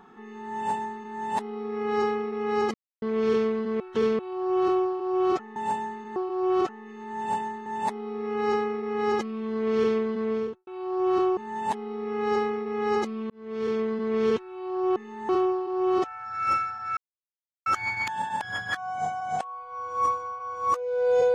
reversed free EVM grand piano
piano, melodic, reversed, relaxing, soft